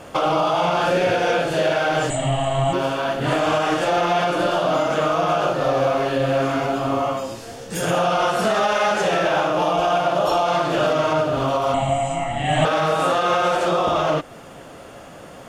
ganze gompa monks དཀར་མཛེས
dr1 field recording inside Ganze Gompa, Tibet, of the monks morning meditation prayer ritual.
དཀར་མཛེས